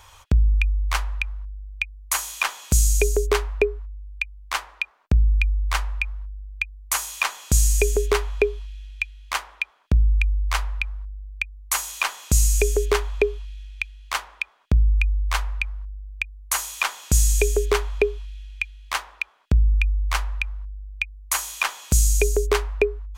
TR-808 Beat 2 xBPM
TR-808 track from a song I wrote. There are some silent bars. Enjoy!
127, 127bpm, 4, beat, bpm, electronic, equals, good, house, plus, snapple, snickerdoodle, tr-808